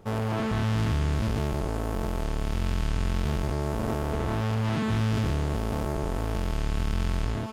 Mopho + Ineko
Something dirty I created with my Mopho and Alesis Ineko. No plans for it. So might as well see if someone has use for it.
bass, dirty, Ineko, Mopho, DSI, phase, pad